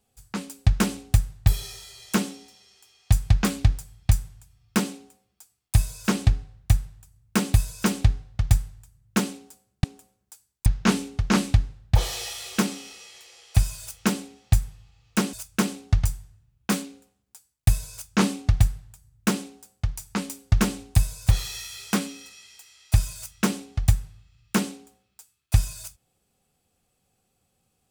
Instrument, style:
drum kit, hiphop